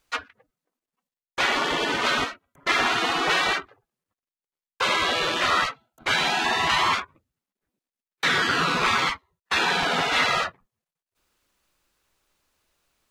EMshapes2distchopgtr
chords, distorted-guitar, emajor-shapes, guitar, guitar-chords